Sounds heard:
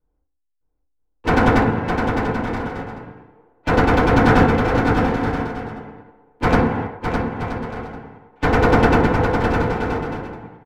gunshot and gunfire, explosion